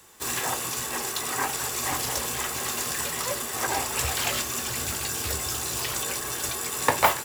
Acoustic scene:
kitchen